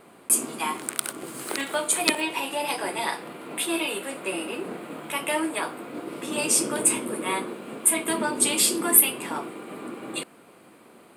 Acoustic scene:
subway